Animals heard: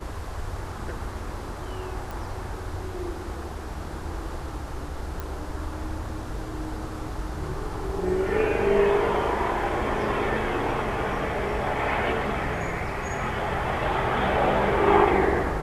Song Sparrow, unidentified bird